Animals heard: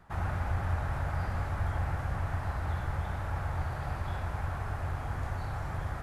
Gray Catbird